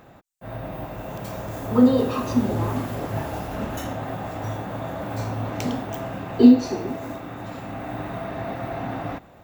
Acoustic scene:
elevator